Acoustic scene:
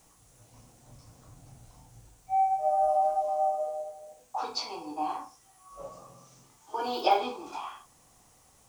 elevator